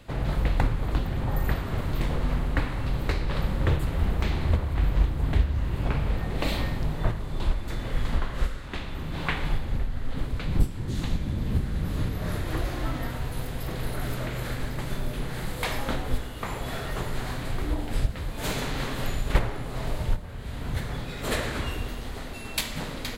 Russell Square - Climbing 175 steps to ground level of underground station
ambiance, ambience, binaural, field-recording, london, station, underground